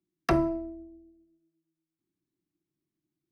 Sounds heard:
bowed string instrument, musical instrument, music